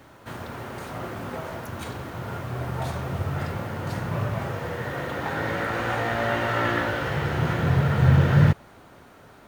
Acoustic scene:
residential area